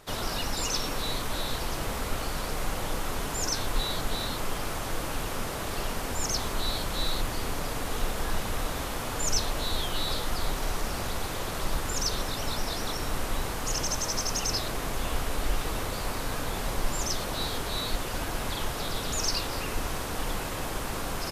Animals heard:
MacGillivray's Warbler, Mountain Chickadee, Mountain Quail